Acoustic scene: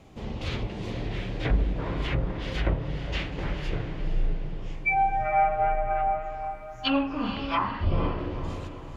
elevator